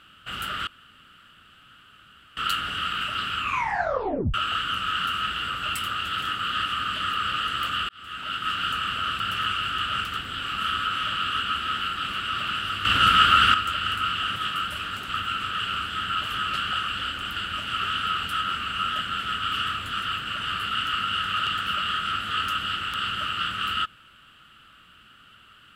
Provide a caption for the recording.
Night ambience of frogs (I assume it's frogs) in the rice fields at the city limits of Hoi An / Vietnam. Decreasing rain. Towards the end, rain stopped completely, only drippings. Occasionally distant cars.
Binaural recording.
Date / Time: 2017, Jan. 11 / 00h46m